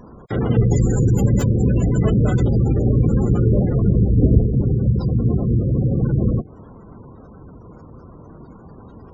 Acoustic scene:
subway